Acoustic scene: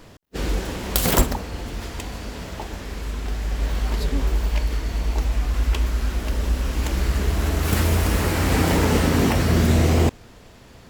street